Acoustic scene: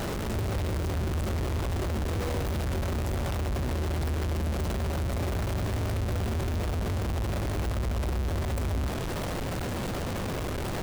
bus